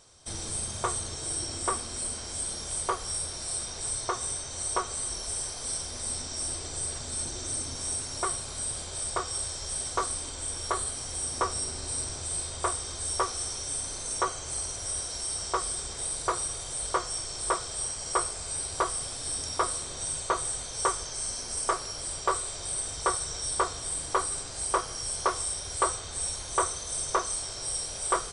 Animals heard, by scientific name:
Boana faber